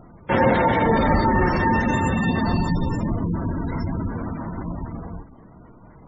Arrival of an tram to the station